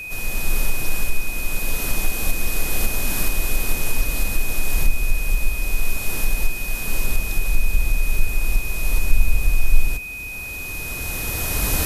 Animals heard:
unidentified bird